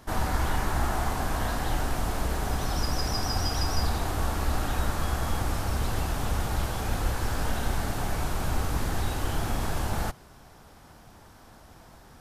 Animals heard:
Black-capped Chickadee, Red-eyed Vireo, Yellow-rumped Warbler